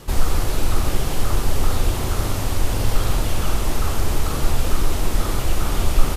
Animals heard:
Unknown Mammal